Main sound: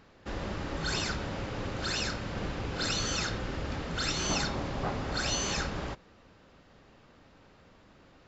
slide rail